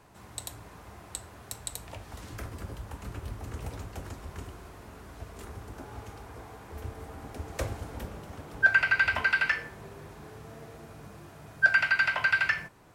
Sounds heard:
keyboard typing, phone ringing